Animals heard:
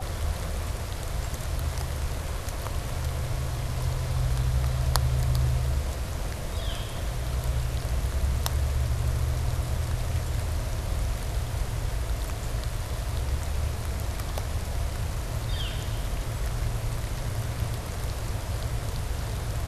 Northern Flicker